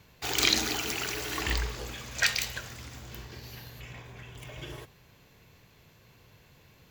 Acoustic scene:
restroom